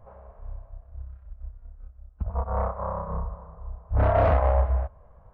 deep growl 4
Tweaked a preset and ended up with some of these. Might be useful to someone.
2 OSCs with some ring modulation ,distortion and reverb.
alien, fx, horror, robot, sci-fi, synth